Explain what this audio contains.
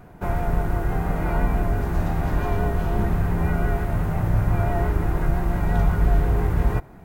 distant churchbells
Shortly before 10 am on a Sunday morning in Hanover / Germany. Churchbells from at least two churches. Sennheiser MKH40 microphones, Shure FP-24 preamp into LS-10 recorder.
bells, church, churchbells, city, field-recording, town